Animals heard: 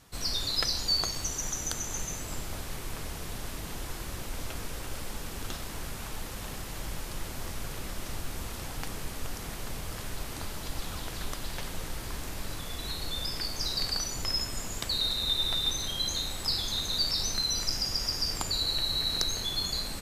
Northern Waterthrush, Winter Wren